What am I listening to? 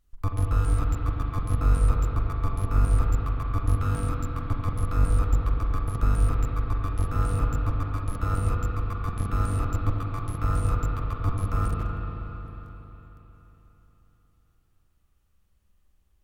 glitchy monotribe loop
digital, electronic, glitch, monotribe, noise, harsh, synth-percussion, lo-fi